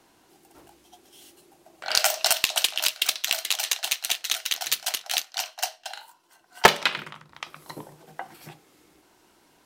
Cachos y dados
The sounds of dices in a leather cup
cacho, dices